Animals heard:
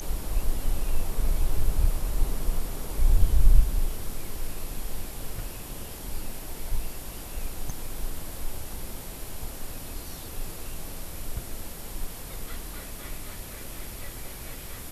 Erckel's Francolin, Hawaii Amakihi, Red-billed Leiothrix